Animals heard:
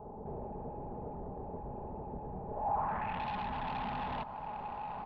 Gray Catbird